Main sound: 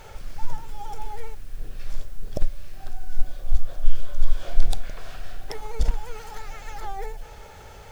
mosquito